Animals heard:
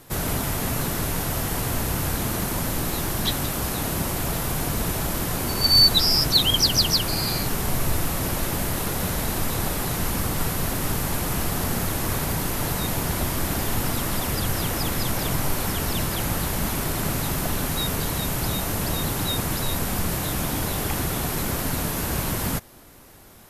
American Pipit, Gray-crowned Rosy-Finch, White-crowned Sparrow